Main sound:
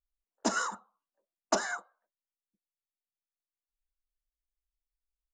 cough